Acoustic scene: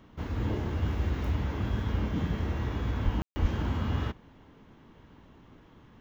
residential area